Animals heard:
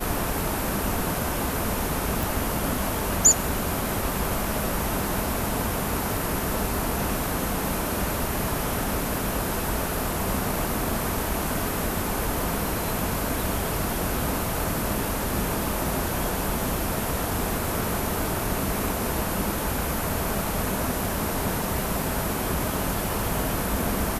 Rock Wren, White-crowned Sparrow, unidentified bird